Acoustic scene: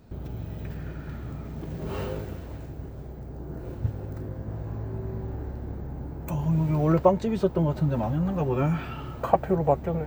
car